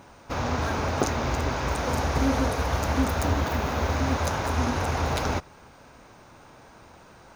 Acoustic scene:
street